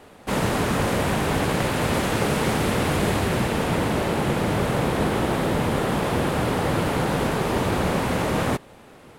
Sound of mediterranean sea in the beach of Gandía in an afternoon of a day of November with calm weather. You can hear the waves and the wind with some sounds of steps of people walking in the shore.
Gand, beach, shore, a, mediterranean